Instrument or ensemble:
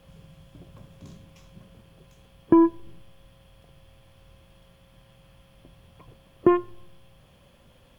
electric guitar